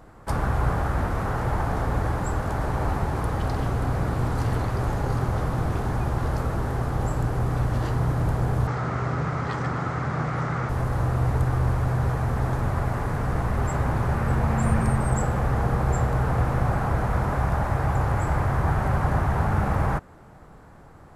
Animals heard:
Black-capped Chickadee, unidentified bird